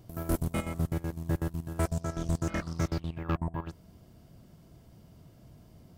an arp loop created without utilizing Reason's Matrix module. all notes were step-written directly to the sequencer. 3 Malstrom synths were used to create this sound.
electronica, loop, synth